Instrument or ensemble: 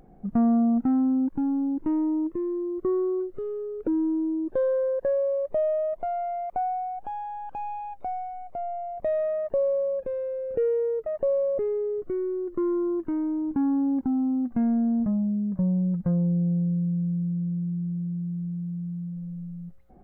electric guitar